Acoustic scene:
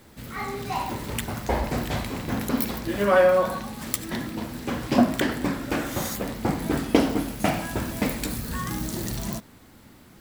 restaurant